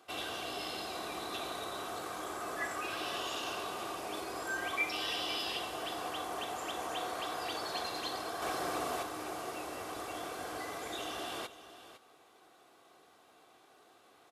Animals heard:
Northern Cardinal, Red-winged Blackbird